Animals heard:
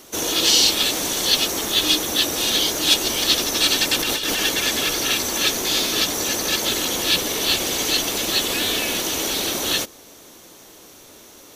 Egyptian Goose